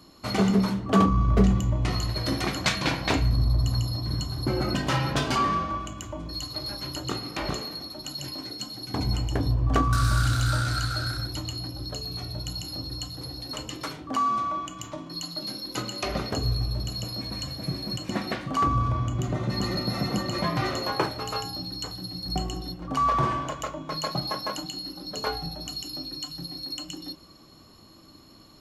Mridangam, bells, konakkol in Electroacoustic music
This is a recording made in a rehearsal session for an electroacoustic orchestra. Konakkol (vocal percussion form from Carnatic music), Mridangam and Bells are heard against the backdrop of an ambient sound scape.
bells, drum, electro-acoustic, indian, konakkol, mridangam, percussion, takadimi